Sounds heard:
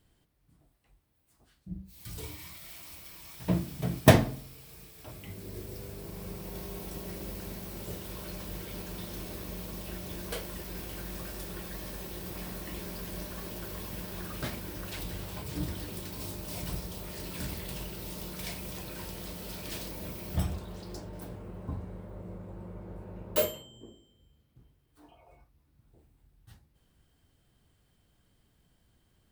footsteps, light switch, microwave, running water